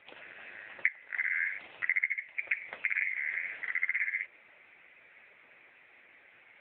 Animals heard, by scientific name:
Pithecopus azureus